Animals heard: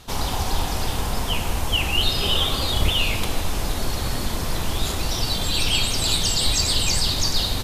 Black-and-white Warbler, Ovenbird, Red-eyed Vireo, Scarlet Tanager, Veery